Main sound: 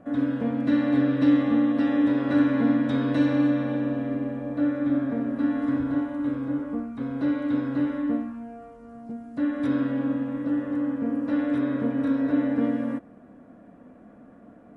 piano